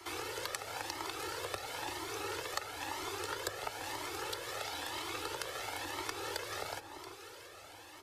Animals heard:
American Robin